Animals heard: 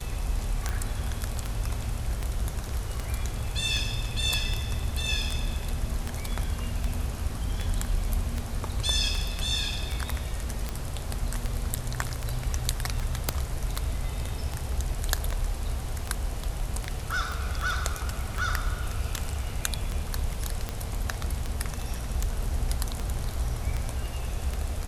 American Crow, Blue Jay